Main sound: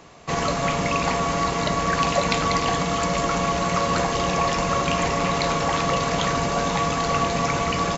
pump